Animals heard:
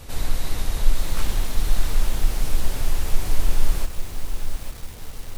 Song Sparrow